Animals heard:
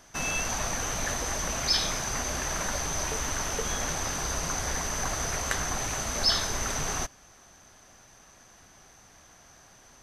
unidentified bird